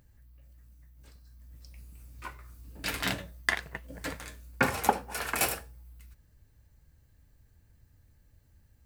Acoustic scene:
kitchen